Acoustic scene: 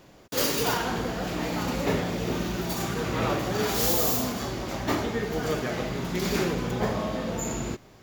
cafe